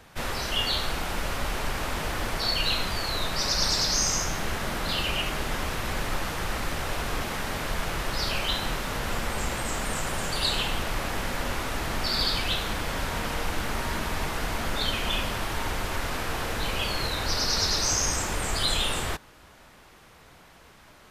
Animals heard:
Black-throated Blue Warbler, Blackburnian Warbler, Red-eyed Vireo